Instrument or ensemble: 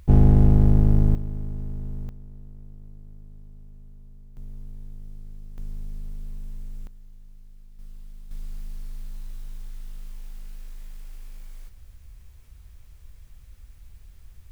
fm piano